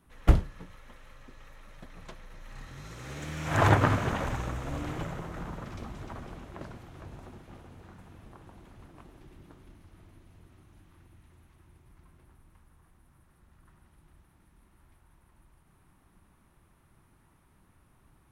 Departure with on field gravel road